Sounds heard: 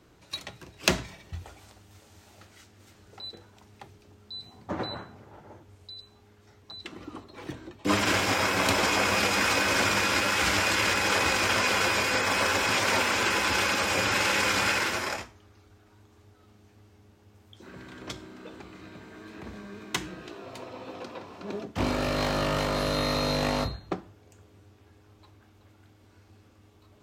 coffee machine, cutlery dishes